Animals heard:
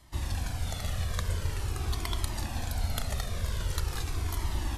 Black-capped Chickadee, Red-eyed Vireo